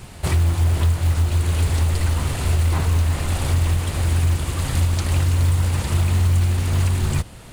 Waterfall from wastewater pipe on the riverside near Leningradsky bridge.
Recorded 2012-10-13.
XT-stereo